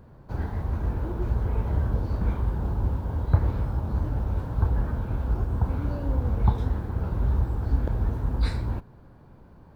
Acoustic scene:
park